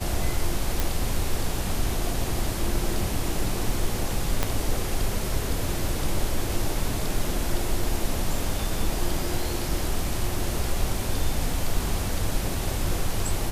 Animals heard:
Black-throated Green Warbler